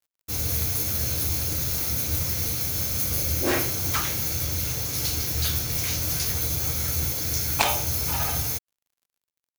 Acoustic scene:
restroom